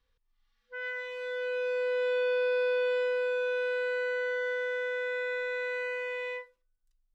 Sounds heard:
wind instrument and woodwind instrument, musical instrument, music